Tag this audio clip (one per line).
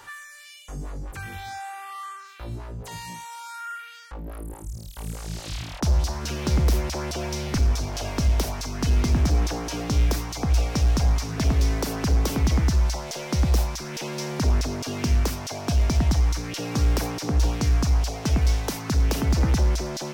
bass
music
dance
club
dubstep